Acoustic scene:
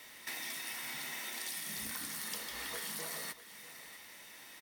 restroom